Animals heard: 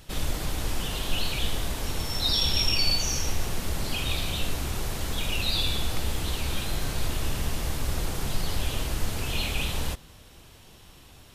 Black-throated Green Warbler, Blue-headed Vireo, Red-eyed Vireo